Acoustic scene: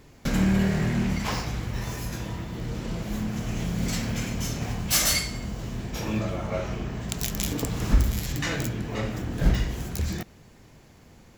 restaurant